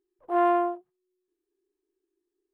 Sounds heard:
brass instrument, musical instrument, music